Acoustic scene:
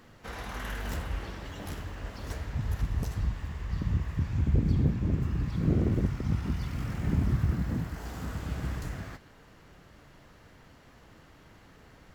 residential area